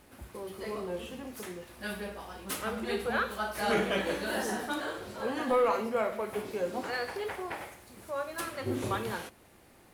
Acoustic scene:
crowded indoor